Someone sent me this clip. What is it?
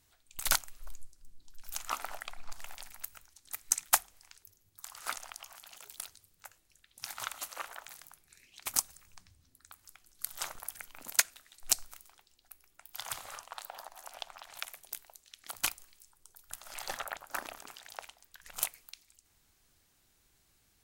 This sound can be useful for sounding effects associated with such non-humane acts as digging in the flesh and actions like this. In fact, here you only hear the sounds of digging in a plate with mushrooms boiled for grinding in a meat grinder. The mushrooms were freshly picked. Yummy. Thus, not a single living thing was harmed during this recording. My stomach too.)))If it does not bother you, share links to your work where this sound was used.